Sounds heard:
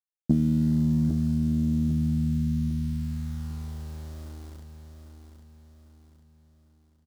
bass guitar, guitar, plucked string instrument, musical instrument, music